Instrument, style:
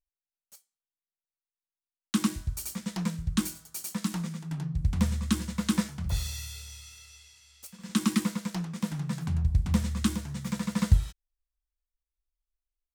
drum kit, hiphop